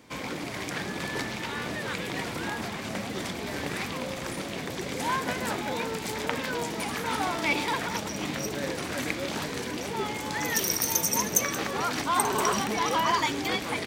footsteps medium crowd ext gravel park good detail
crowd, ext, footsteps, gravel, medium, park